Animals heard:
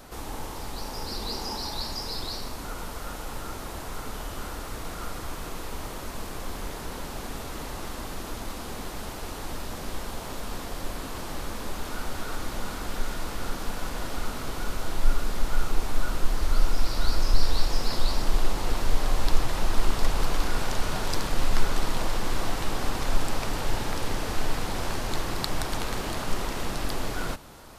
American Crow, Common Yellowthroat